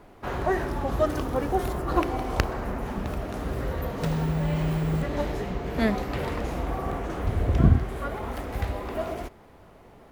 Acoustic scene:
subway station